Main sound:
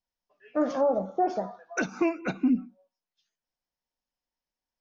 cough